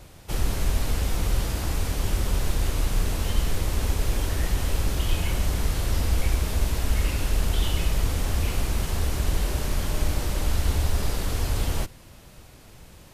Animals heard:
Red-eyed Vireo